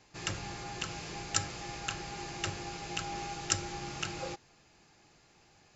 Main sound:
valve